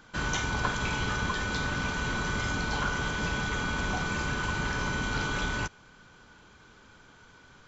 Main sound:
pump